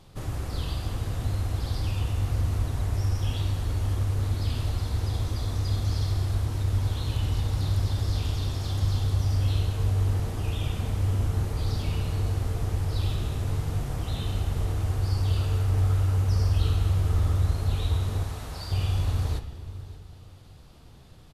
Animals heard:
Ovenbird, Red-eyed Vireo